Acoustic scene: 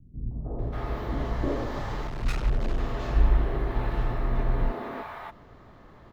elevator